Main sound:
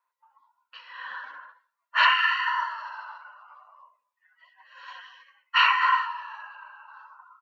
sigh